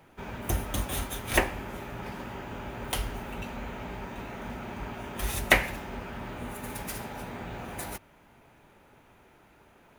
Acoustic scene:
kitchen